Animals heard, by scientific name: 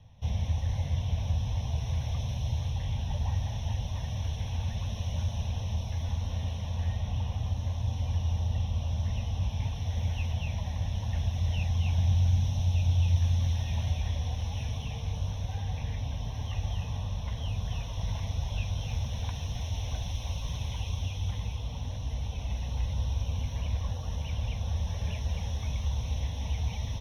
Magicicada cassini